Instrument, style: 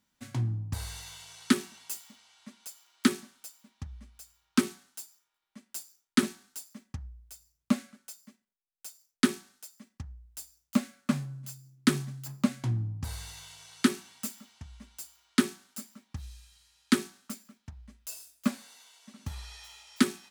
drum kit, country